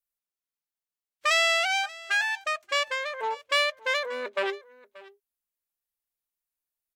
Another simple lick in Am @ 105 bpm